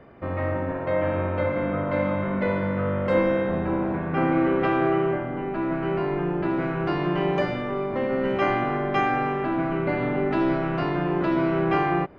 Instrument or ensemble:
solo piano